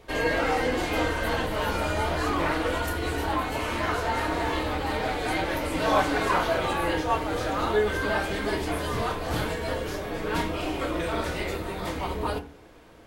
Ferry engine room
Recorded with a Zoom H2n on the Ferry to Samothraki, Greece.
eninge, ambient, deep